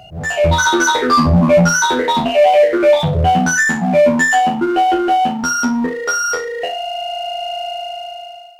Retro Melodic Tune 25 Sound
Robotic retro tune.
Thank you for the effort.